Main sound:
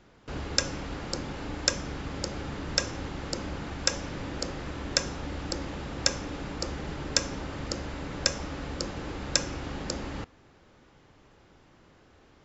valve